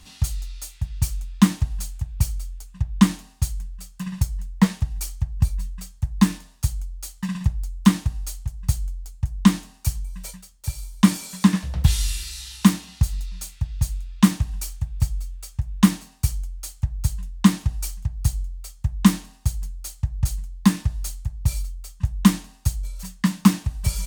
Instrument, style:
drum kit, hiphop